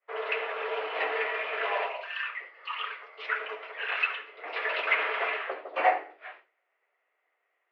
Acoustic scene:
kitchen